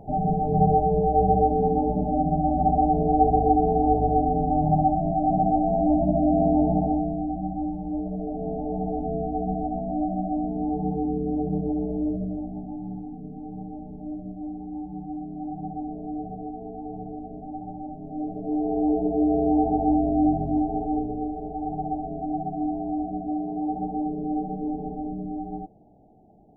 This sample is part of the "SineDrones" sample pack. 2 minutes of pure ambient sine wave. This could be some tribal loop mangled through a tower of effect gear.